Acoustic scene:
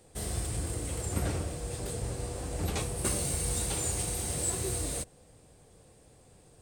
bus